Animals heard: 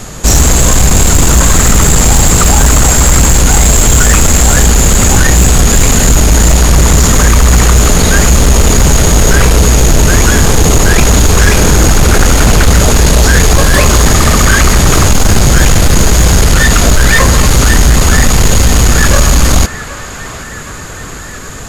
Gray-headed Chachalaca